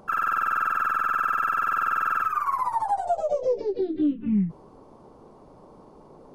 Flying Car - Full Stop Fly
AUDACITY
For left channel:
- Cut silence before (0.000s to 0.046s), middle (0.096 to 0.228), and after (0.301 to 0.449) sound
- Cut middle part 0.130 to 0.600
- Effect→Change Speed
Speed Multiplier: 0.800
Percent Change: –20.000
- Effect→Equalization
(18 dB; 20 Hz)
(18 dB; 800 Hz)
(–18 dB; 2000 Hz
(–26 dB; 11 000 Hz)
- Effect→Change Speed
Speed Multiplier: 1.700
Percent Change: 70.0000
- Effect→Repeat…
Number of repeats add: 70 (50 for fly, 20 for stop fly)
Select repeats 30 to 50 (2.464s - 3.431s)
- Effect→Sliding Time Scale/Pitch Shift
Initial Temp Change: 0%
Final Tempo Change: –50%
Initial Pitch Shift: 0%
Final Pitch Shift: –50%
- Effect→Sliding Time Scale/Pitch Shift
Initial Temp Change: 0%
Final Tempo Change: –50%
Initial Pitch Shift: 0%
Final Pitch Shift: –50%
- Effect→Sliding Time Scale/Pitch Shift
Initial Temp Change: 0%
Final Tempo Change: –50%
Initial Pitch Shift: 0%
Final Pitch Shift: –50%
For right channel:
- Tracks→Add New→Mono Track
- Copy left track and paste at 0.010 s